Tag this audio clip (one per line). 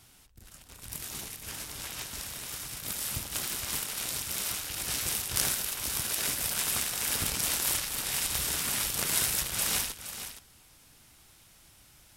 mercado
saquinho-pl
stico
plastic
sacola-pl